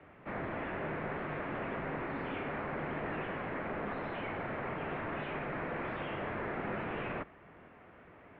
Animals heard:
Red-eyed Vireo